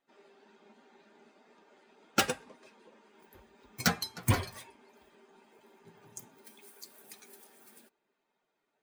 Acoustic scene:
kitchen